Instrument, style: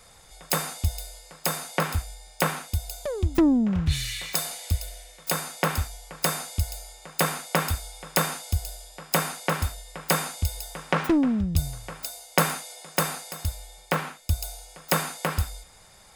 drum kit, rock